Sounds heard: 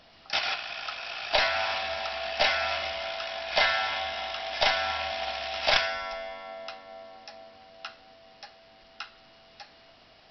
clock, mechanisms